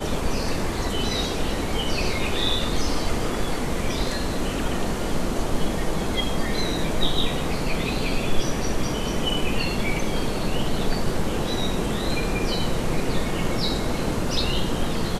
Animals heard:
Apapane, Iiwi